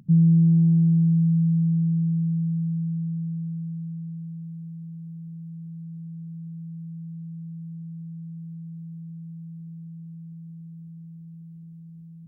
Clean E harm
Single note 12th fret E (6th) string natural harmonic. If there are any errors or faults that you can find, please tell me so I can fix it.
nylon-guitar, acoustic, single-notes, guitar